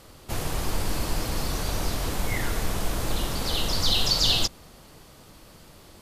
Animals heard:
Chestnut-sided Warbler, Ovenbird, Veery